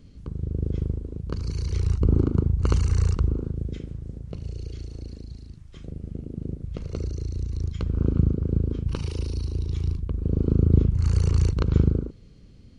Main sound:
cat meow